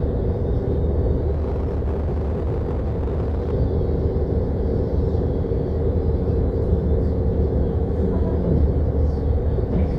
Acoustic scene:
bus